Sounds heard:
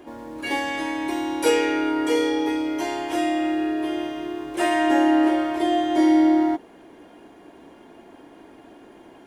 harp, musical instrument, music